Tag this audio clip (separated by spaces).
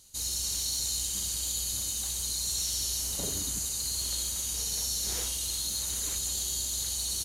ambient Belize bird-call birds bugs Central-America cicada crickets field-recording forest insects jungle Maya monkey national-park nature nature-sounds night nighttime peaceful rain rainforest sounds trees tropical tropics